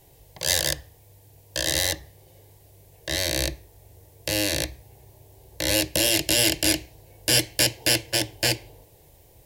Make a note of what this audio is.
sounds produced rubbing with my finger over a polished surface, my remind of a variety of things
door, groan, grunt, screeching